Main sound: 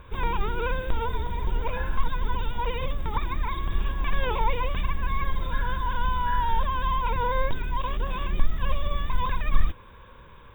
mosquito